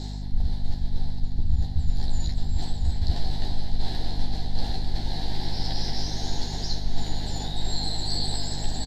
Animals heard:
Black-throated Blue Warbler, Golden-crowned Kinglet, Northern Parula